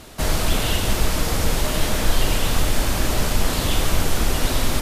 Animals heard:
Red-eyed Vireo